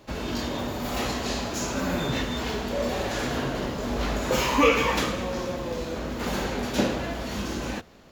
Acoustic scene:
restaurant